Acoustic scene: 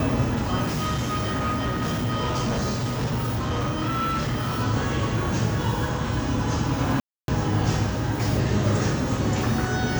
cafe